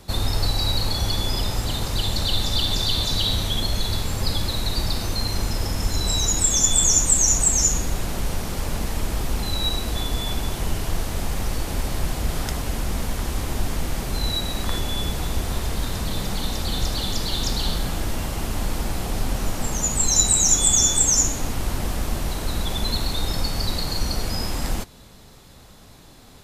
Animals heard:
Black-and-white Warbler, Black-capped Chickadee, Ovenbird, Winter Wren